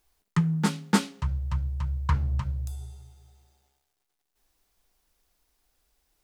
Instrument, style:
drum kit, soul